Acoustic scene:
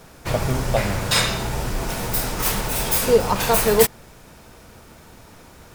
restaurant